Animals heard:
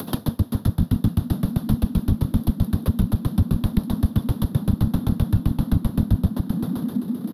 Red-eyed Vireo